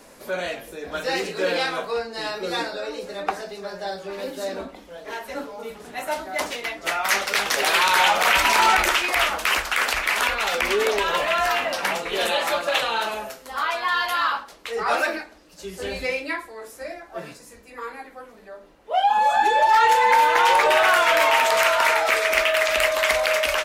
Crowd Small Place
place, crowd